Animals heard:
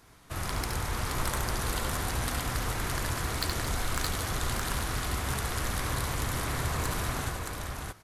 Canada Goose